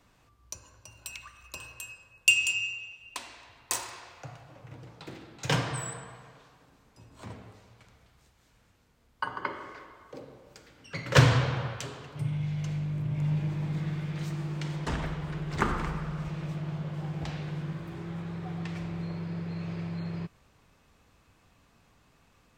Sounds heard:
cutlery dishes, microwave, window open close